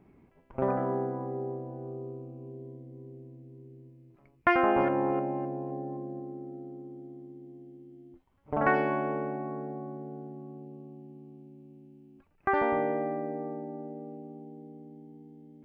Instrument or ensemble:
electric guitar